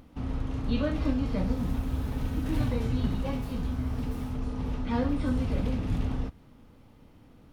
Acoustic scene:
bus